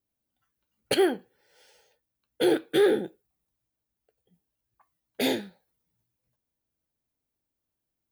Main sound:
throat clearing